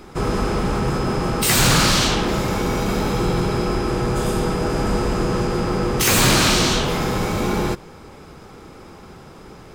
Pomp CBR
This is a mix of two layer of the same environment in the CBR concrete factory. One is a distant stereo ambiance recording, the other is a close-up of the same machine, in mono. The mono was done with a Sanken CS3e on a Tascam DR-100, the stereo with the built in Omni mics of the DR-100. Mixed in reaper. Recording was done on the 16th of december 2014.